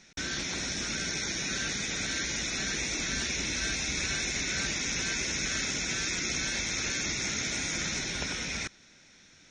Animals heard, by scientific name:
Psaltoda plaga